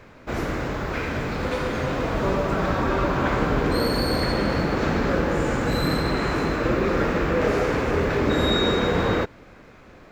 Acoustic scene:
subway station